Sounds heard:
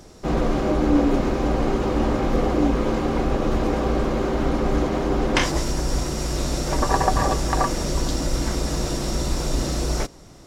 engine